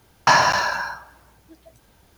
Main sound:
sigh